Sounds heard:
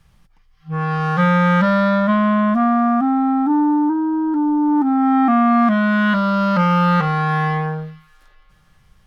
wind instrument and woodwind instrument, musical instrument, music